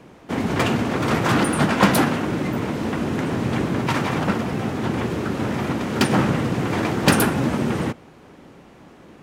Barn Wind 004
This is a recording in a run-down old barn during a heavy windstorm. Lots of rattling shingles, doors, etc.
Recorded with: Sound Devices 702T, Sanken CS-1e
storm, door, rattle, shake, wood, barn, gust, gate, country, wind